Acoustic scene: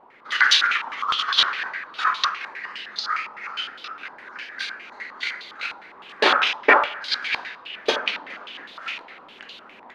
restroom